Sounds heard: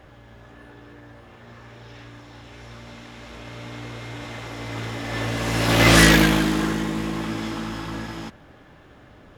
engine